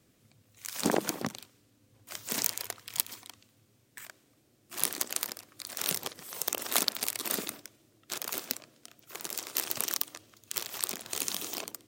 Plastic bag, rustle handling crinkle
handling a plastic bag
bag, crinkle, handling, plastic, rustle